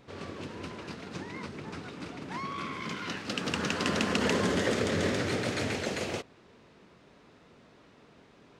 Roller coaster- nothing really noteworthy about this recording. It’s just a nice wide stereo capture of an old style wood-frame roller coaster. I think there were only 2 or 3 people riding it as I did this recording, as it was a not-at-all busy weekday afternoon in the off season. We get a passing motorcycle at the very beginning, and then a distant plane just prior to the roller coaster.
Nady stereo condenser microphone
Focusrite Saffire Pro24 interface
Logic 8 on a MacBook Pro
San Diego